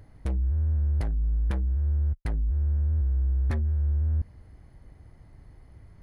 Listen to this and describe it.
DeepBassloop3 LC 120bpm
Electronic Bass loop